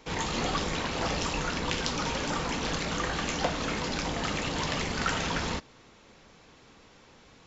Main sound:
pump